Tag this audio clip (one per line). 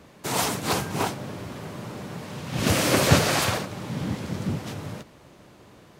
Rough
Sand
Sandpaper
Texture